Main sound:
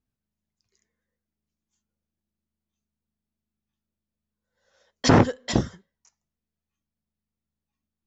cough